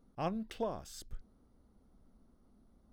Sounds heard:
male speech and man speaking, speech, human voice